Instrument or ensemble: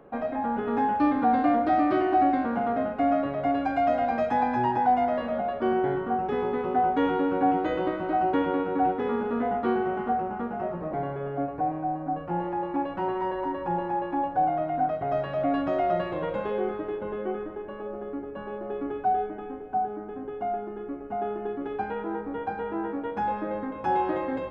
solo piano